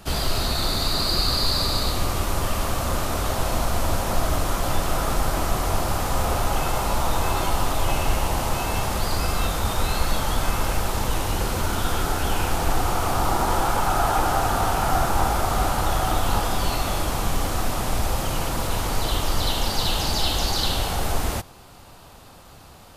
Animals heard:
Eastern Wood pewee, Ovenbird, Pine Warbler, Red-breasted Nuthatch, Rose-breasted Grosbeak, Veery